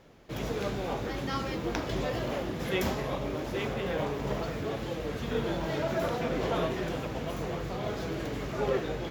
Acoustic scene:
crowded indoor